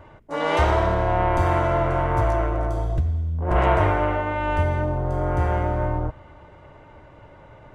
Sleazy Trombone intro
A short brassy intro for some slim-ball hittin' on your pal...
big, trombone, dramatic, brass, band, sleazy, jazz, cinematic, intro